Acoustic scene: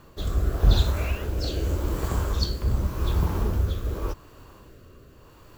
park